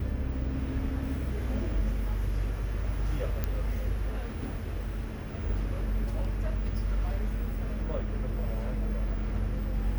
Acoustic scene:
bus